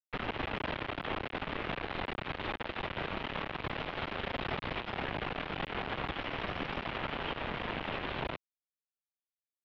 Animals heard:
Mountain Chickadee, Yellow-rumped Warbler